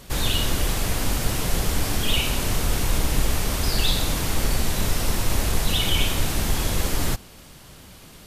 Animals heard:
Red-eyed Vireo